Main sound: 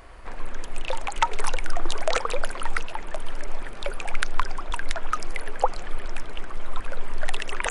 stream or river